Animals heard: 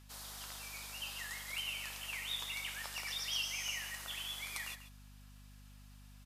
Black-throated Blue Warbler, Rose-breasted Grosbeak